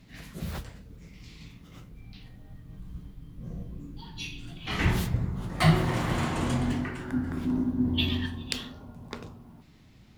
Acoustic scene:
elevator